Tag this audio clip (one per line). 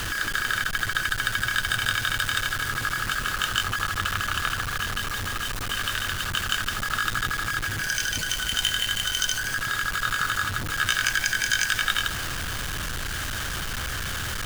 handheld
Guiros
percussional